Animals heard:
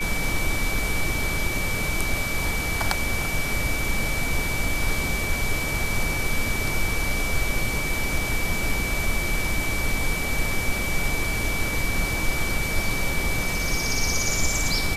Northern Parula